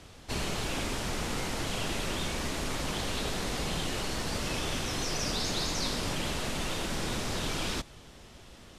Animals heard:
Chestnut-sided Warbler, Eastern Wood pewee, Red-eyed Vireo